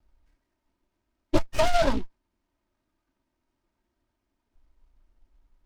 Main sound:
sneeze